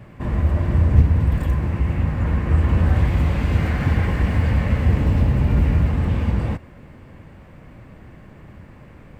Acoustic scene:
bus